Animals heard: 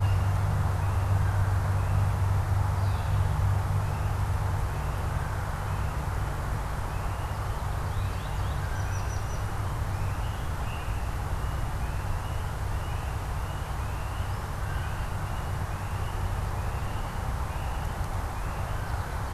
American Goldfinch